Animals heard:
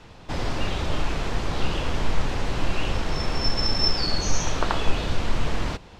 Black-throated Green Warbler, Red-eyed Vireo